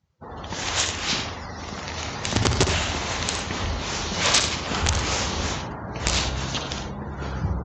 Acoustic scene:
residential area